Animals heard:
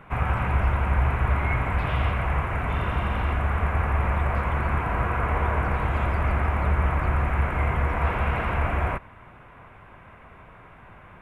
American Goldfinch, Common Grackle, Red-winged Blackbird